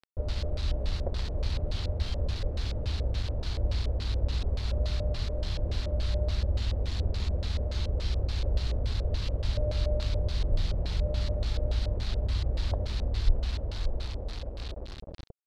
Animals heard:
Black-and-white Warbler, Red-eyed Vireo